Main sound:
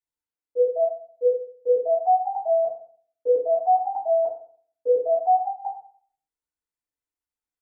alarm